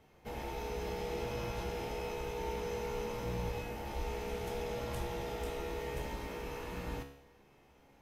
Stripped Gears in VAV Box
The beautiful sounds of office life.
This is the sound of "stripped gears in a VAV box," as described by building management. Something in our supply room ceiling related to the HVAC system, apparently. Serves a dual-purpose as a psychological experiment on the human tolerances for audio distress.
Before identification, it was variously imagined to be: a giant pencil sharpener, close to our location but in another dimension; or the ghosts of a bunch of street mobsters still having their last shootout.